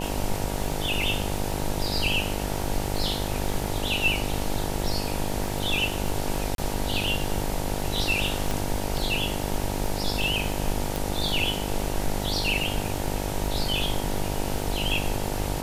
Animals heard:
Red-eyed Vireo